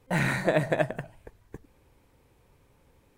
Laugh Man 1 20 years old
Young man laughing reaction